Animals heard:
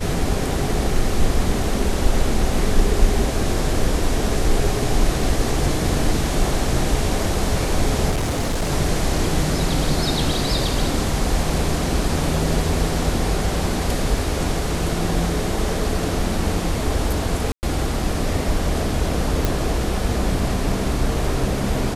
Common Yellowthroat